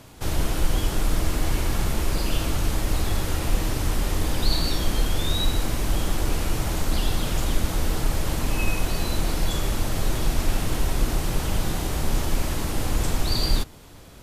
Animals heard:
Eastern Wood pewee, Hermit Thrush, Red-eyed Vireo